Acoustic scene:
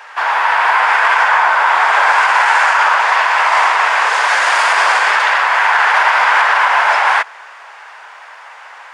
street